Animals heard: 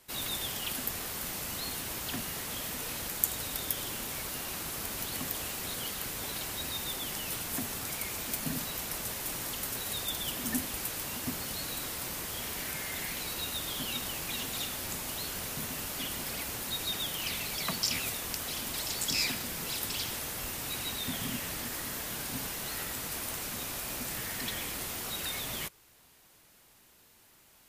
Red-backed Scrub-Robin